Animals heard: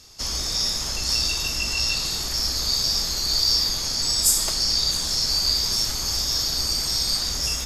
Little Tinamou